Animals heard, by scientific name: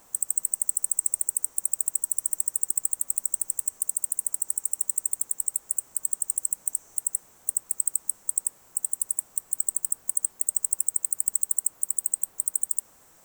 Decticus albifrons